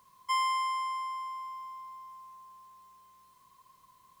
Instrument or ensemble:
fm piano